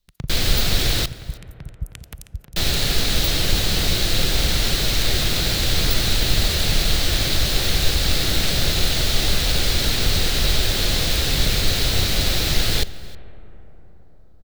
grain noise for live-set